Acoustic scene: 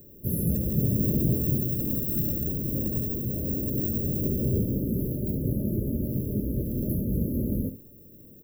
subway